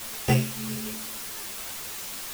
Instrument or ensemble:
frame drum